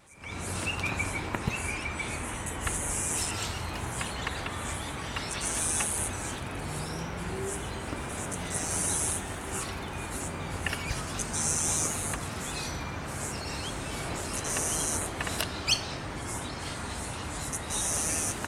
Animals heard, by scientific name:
Yoyetta cumberlandi